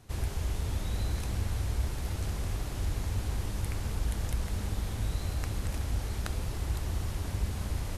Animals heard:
Eastern Wood-Pewee